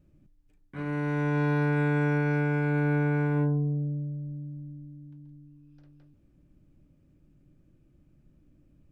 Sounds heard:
bowed string instrument, musical instrument, music